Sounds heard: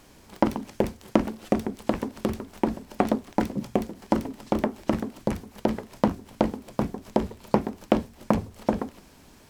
run